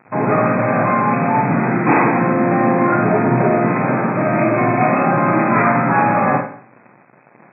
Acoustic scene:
cafe